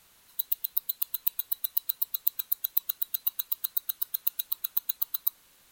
watch-ticking-contact-mic
Recording of an automatic mechanical watch ( Breitling Chronomat GMT )ticking using a contact mic.
Breitling Chronomat GMT.
Oyster Contact Mic
Astbury, Breitling, Chronomat, GMT, automatic-watch, beat, clack, clock, clock-ticking, clockwork, mechanical-watch, passing-time, pulsate, pulse, running, tap, tapping, tic, tick, tick-tock, ticking, ticktock, time, timepiece, wall-clock, watch, watch-ticking